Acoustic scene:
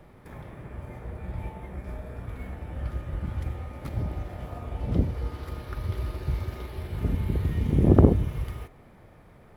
residential area